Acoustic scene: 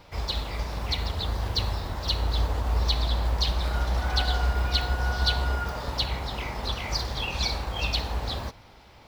park